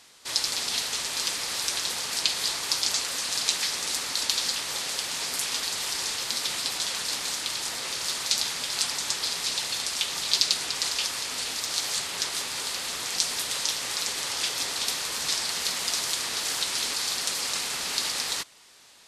memorial rain117
Memorial Day weekend rain and thunderstorm recordings made with DS-40 and edited in Wavosaur. Rain from my front doorstep is suddenly interupted by a fairly close strike at aroun 1:16... turn your speakers down... I warned you.